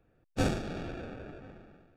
bit bomber2
Short, low resolution, white noise with volume and filter envelope. 8-bit Atari game explosion.
digital-noise, explosion, gameboy, lmms, lo-fi, noise